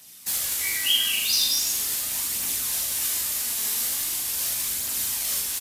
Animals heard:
Swainson's Thrush